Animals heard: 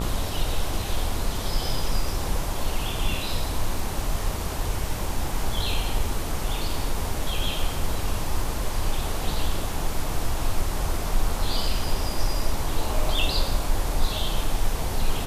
Ovenbird, Red-eyed Vireo, Yellow-rumped Warbler